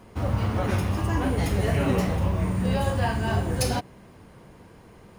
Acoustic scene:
restaurant